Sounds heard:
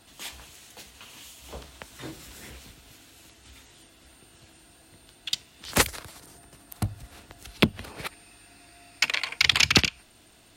footsteps, keyboard typing